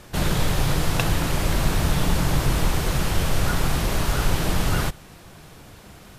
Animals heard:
American Crow